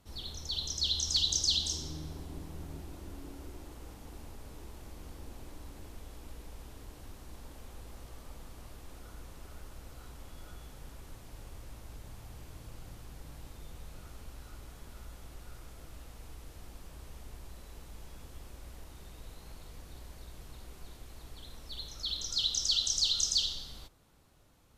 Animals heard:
American Crow, Black-capped Chickadee, Eastern Wood pewee, Ovenbird